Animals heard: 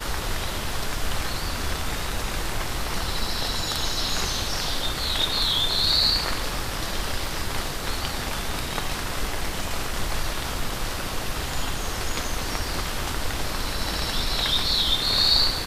Black-throated Blue Warbler, Brown Creeper, Eastern Wood pewee, Ovenbird, Pine Warbler